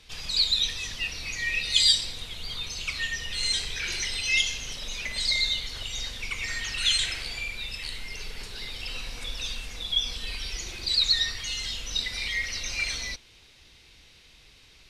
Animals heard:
Apapane, Hawaii Akepa, Iiwi